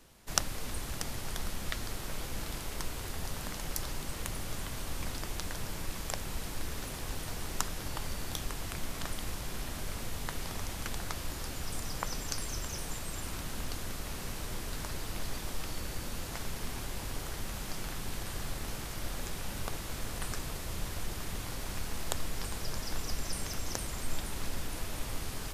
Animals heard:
Black-throated Green Warbler, Blackburnian Warbler